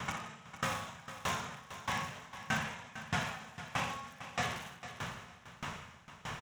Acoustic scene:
cafe